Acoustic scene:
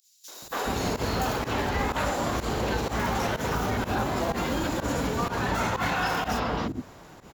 restaurant